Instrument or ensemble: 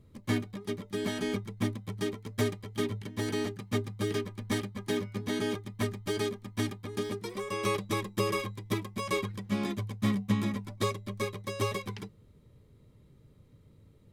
acoustic guitar